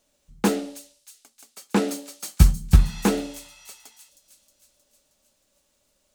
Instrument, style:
drum kit, hiphop